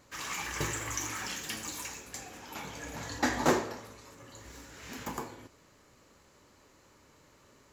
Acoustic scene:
restroom